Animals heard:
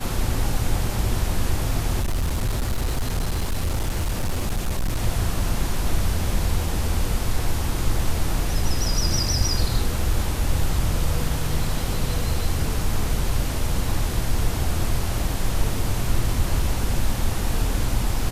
Yellow-rumped Warbler